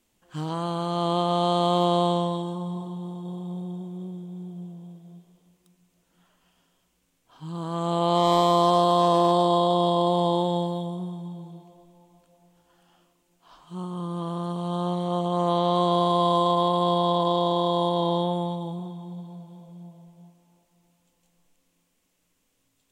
Vocal sample human voice